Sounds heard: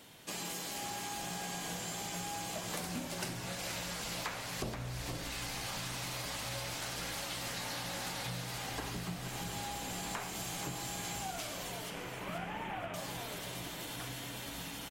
door open close, toilet flushing, vacuum cleaner